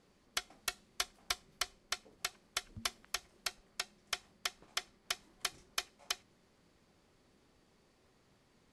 Mysounds HCP Maël plush
This is one of the sounds producted by our class with objects of everyday life.
France, Mysounds, Pac, Theciyrings